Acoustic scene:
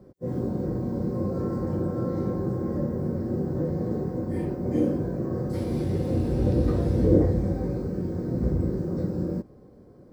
subway